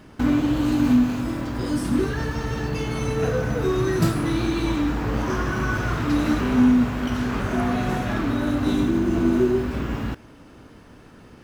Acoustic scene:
cafe